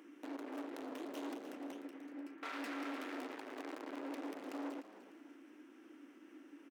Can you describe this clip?
a dark sound with a quote of a new beginning